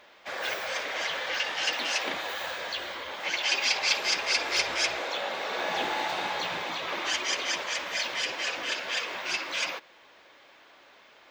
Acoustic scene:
park